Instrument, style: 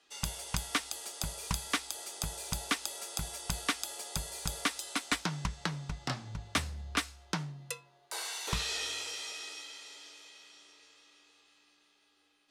drum kit, jazz